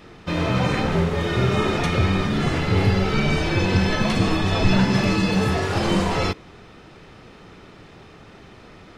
Ambient sounds of sea and people and amusements at Herne Bay, Kent, UK in the last week of July 2021. Things were probably a little quieter than usual because of coronavirus even if the official lockdown ended a week or so earlier.
Herne-Bay, ambient, field-recording, seaside